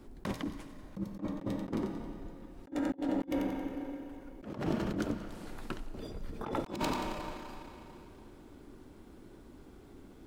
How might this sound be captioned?
recycled bin bottles
various bottle hits, plastic and glass, as if tossed into a bin with others